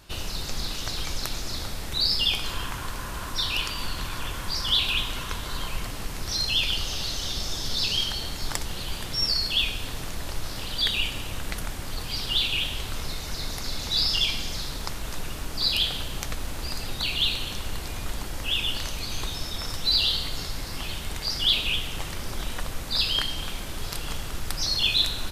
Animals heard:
Eastern Wood pewee, Indigo Bunting, Ovenbird, Red-eyed Vireo, Wood Thrush, Yellow-bellied Sapsucker